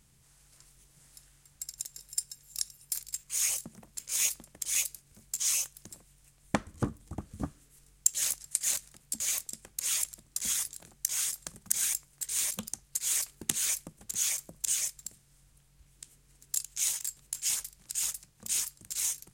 Peling Carrots
chef, EM172, LM49990, Primo, vegetables